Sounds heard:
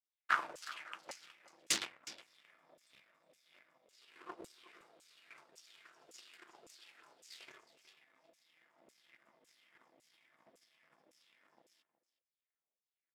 footsteps, running water, toilet flushing